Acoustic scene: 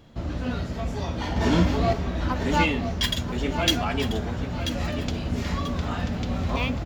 restaurant